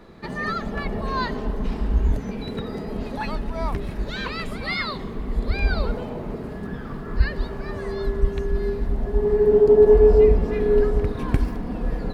Kids playing football in London Fields